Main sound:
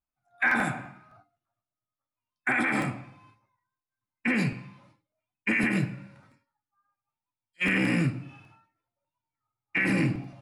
throat clearing